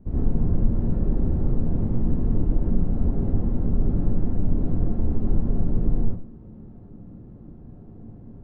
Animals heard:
Black-throated Green Warbler